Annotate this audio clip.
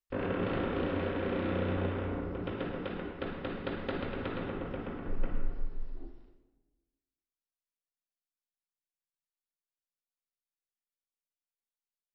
Door creaking 03 2 with Reverb
close, closing, clunk, creak, creaking, creaky, door, handle, hinge, hinges, lock, open, opening, rusty, shut, slam, slamming, squeak, squeaking, squeaky, wood, wooden